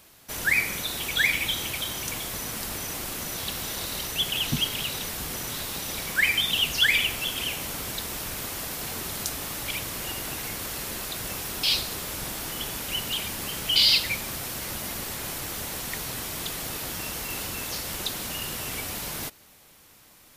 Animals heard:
Common Bulbul, Slate-colored Boubou, Sulphur-breasted Bushshrike